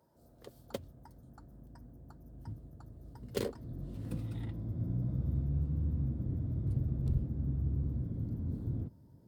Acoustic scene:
car